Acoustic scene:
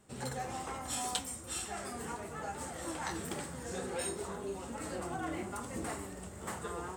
restaurant